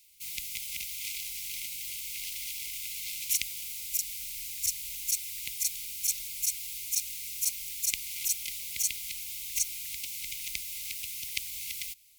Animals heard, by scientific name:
Tessellana orina